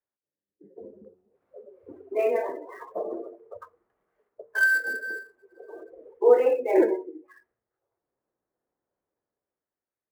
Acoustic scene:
elevator